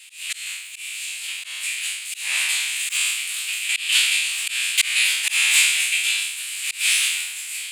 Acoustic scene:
kitchen